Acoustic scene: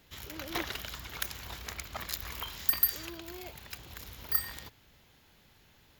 park